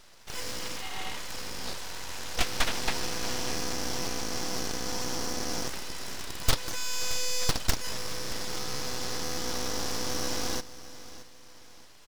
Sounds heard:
vehicle